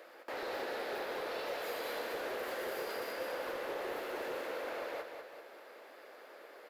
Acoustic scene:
subway station